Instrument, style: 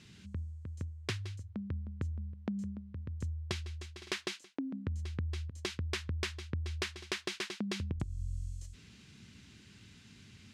drum kit, hiphop